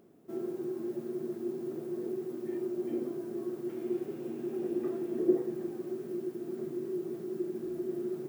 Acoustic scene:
subway